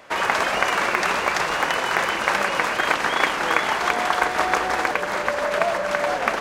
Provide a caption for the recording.
090402 00 frankfurt people aplause
aplause after small concert
people, frankfurt, aplause